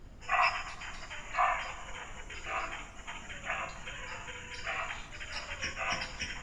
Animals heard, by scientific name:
Dendropsophus minutus, Dendropsophus nanus, Leptodactylus podicipinus, Physalaemus albonotatus, Scinax fuscovarius